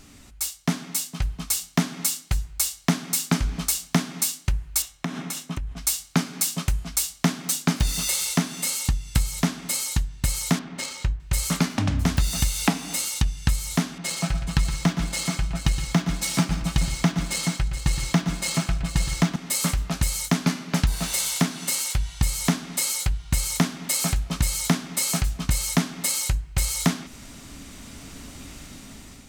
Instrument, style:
drum kit, jazz